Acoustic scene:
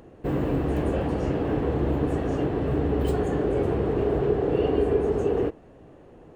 subway